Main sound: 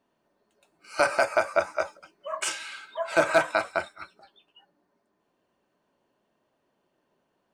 laughter